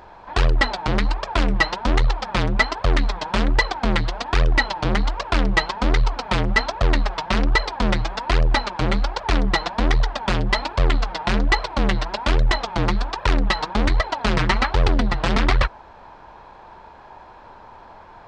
Nero Loop 5 - 120bpm
120bpm, Distorted, Loop, Nero, Percussion